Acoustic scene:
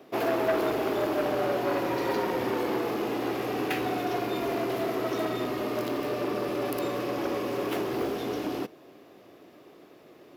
subway